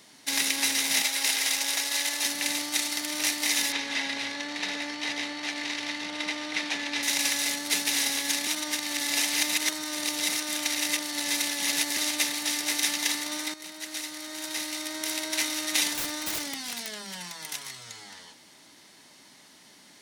Coffee grinder at work, spinning down. Recorded with Sennheiser MKE 300 directional electret condenser mic on DV camcorder. Minimal processing, normalized to -3.0 dB.
grind, household, machine, noise, whir